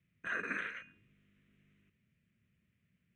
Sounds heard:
dishes and pots and pans, domestic sounds and home sounds